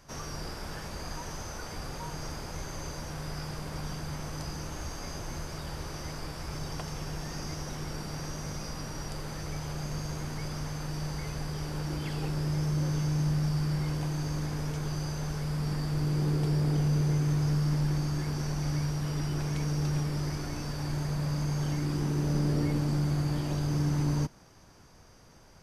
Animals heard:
Boat-billed Flycatcher, Gray-headed Chachalaca